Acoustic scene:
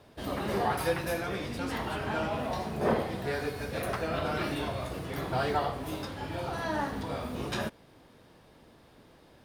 restaurant